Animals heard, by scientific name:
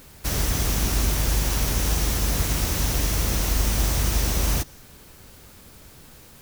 Poecilimon jonicus